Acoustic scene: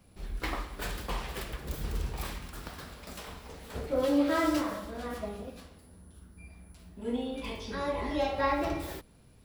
elevator